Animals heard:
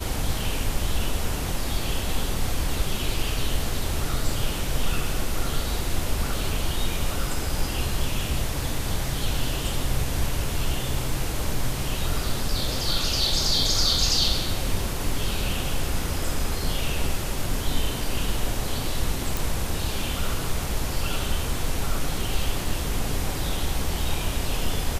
American Crow, Black-throated Green Warbler, Ovenbird, Red-eyed Vireo